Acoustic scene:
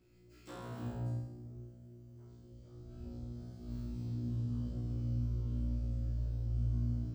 elevator